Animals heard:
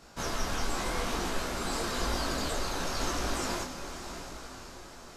unidentified bird